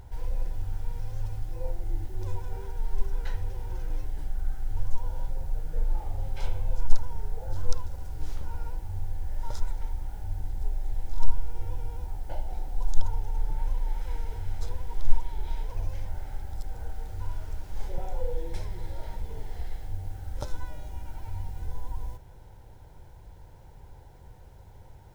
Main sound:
mosquito